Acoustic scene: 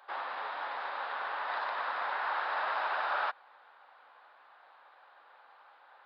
street